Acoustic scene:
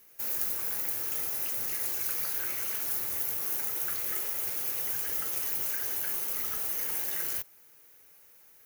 restroom